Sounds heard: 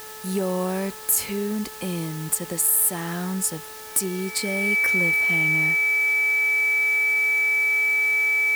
female speech and woman speaking, speech, human voice